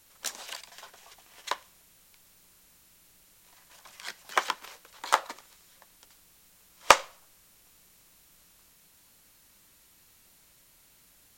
A box of something like cereal being open and closed.